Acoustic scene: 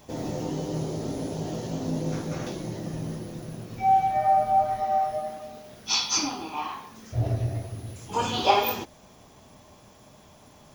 elevator